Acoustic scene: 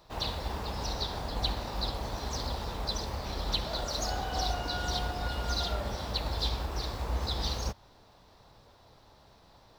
park